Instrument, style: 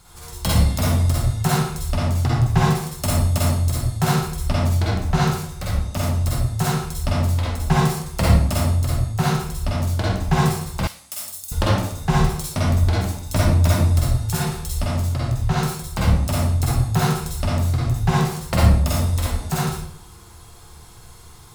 drum kit, latin